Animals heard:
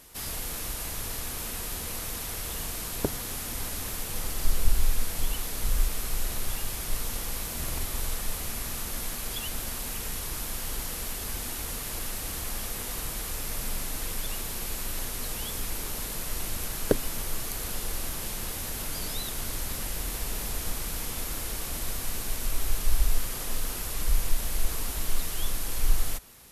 Hawaii Amakihi